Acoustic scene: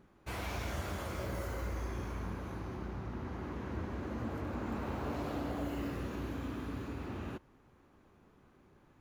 street